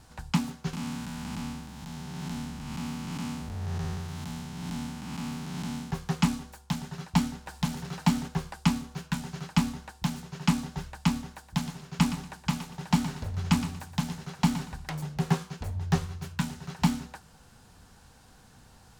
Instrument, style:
drum kit, neworleans